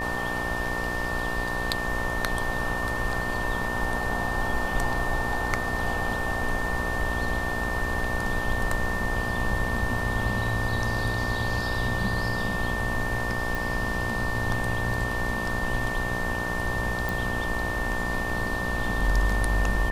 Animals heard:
Common Yellowthroat, Ovenbird